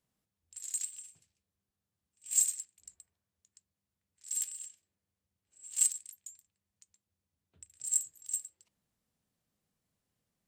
Handling a metal chain